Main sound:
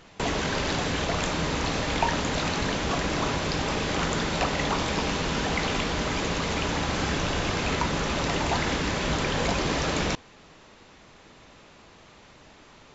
pump